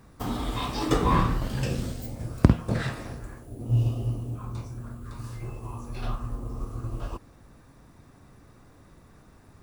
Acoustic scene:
elevator